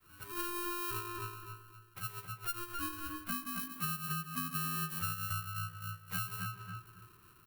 Part of a song I recorded with an acoustic flute for a song I wrote.